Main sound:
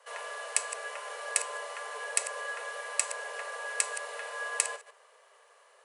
valve